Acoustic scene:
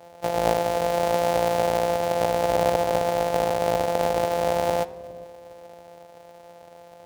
street